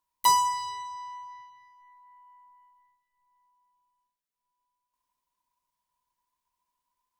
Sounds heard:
keyboard (musical), musical instrument, music